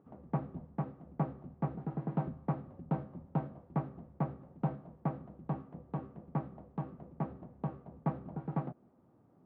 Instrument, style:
drum kit, punk